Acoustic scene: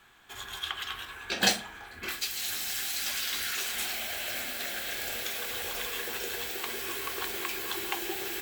restroom